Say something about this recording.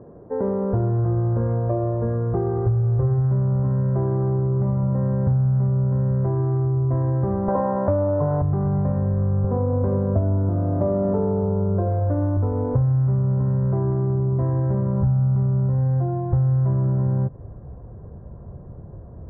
Piano country music
cinematic, music, atmosphere, ambience, country, dark, Piano